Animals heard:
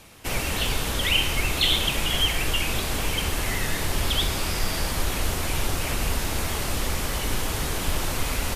American Robin